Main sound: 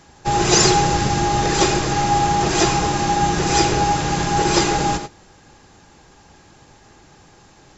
slide rail